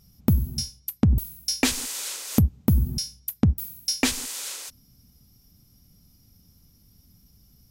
drum-along 100
quirky idm Drum loop created by me, Number at end indicates tempo